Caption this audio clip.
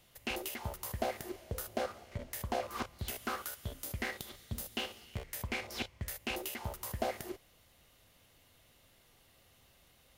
gify - dnb loop jam14
160 BPM techno/dnb drum loop